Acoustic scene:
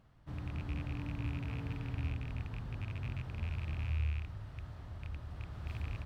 bus